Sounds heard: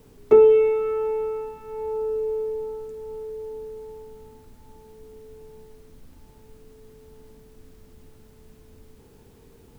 piano, keyboard (musical), musical instrument, music